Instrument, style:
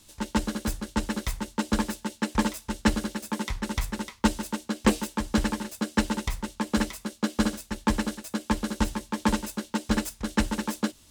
drum kit, latin